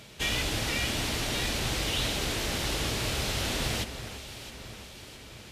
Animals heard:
Red-breasted Nuthatch, Red-eyed Vireo